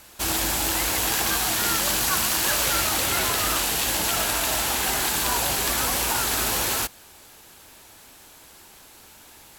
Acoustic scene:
park